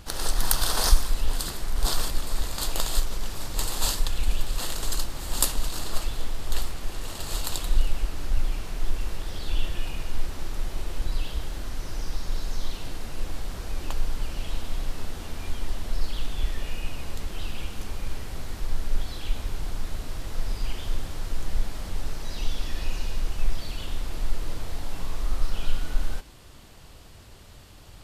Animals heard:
Chestnut-sided Warbler, Red-eyed Vireo